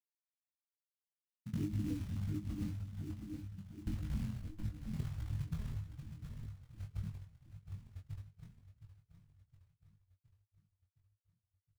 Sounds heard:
thunder, thunderstorm